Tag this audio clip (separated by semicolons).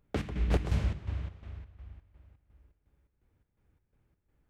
achievement; celebrate; complete; epic; fantasy; fear; frightening; frightful; game; gamedev; gamedeveloping; games; gaming; horror; indiedev; indiegamedev; jingle; rpg; scary; sfx; terrifying; video-game; videogames; win